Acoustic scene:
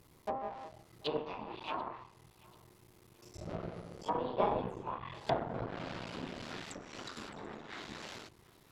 elevator